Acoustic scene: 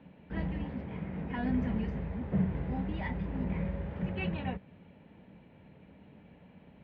bus